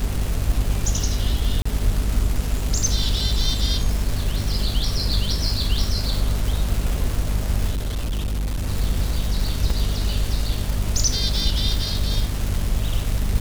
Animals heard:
Black-and-white Warbler, Black-capped Chickadee, Common Yellowthroat, Ovenbird, Red-eyed Vireo